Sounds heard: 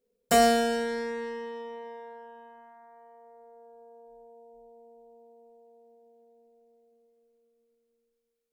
keyboard (musical), musical instrument, music